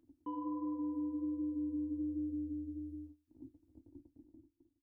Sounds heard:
bell